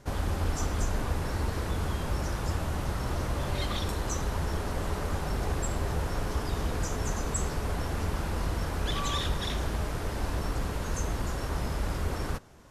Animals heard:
Orange-fronted Parakeet